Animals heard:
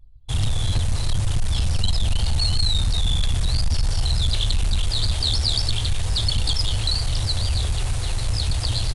Eurasian Skylark